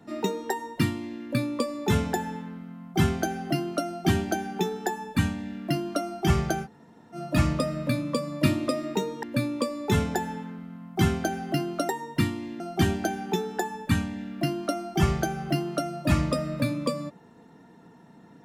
SFX for the game "In search of the fallen star". This is the song that plays during the platforming section.